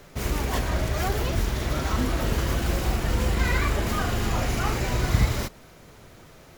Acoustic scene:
residential area